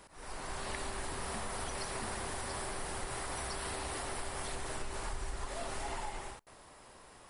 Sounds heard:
bird, wild animals, animal